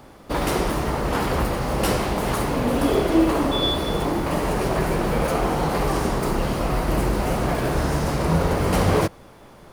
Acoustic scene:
subway station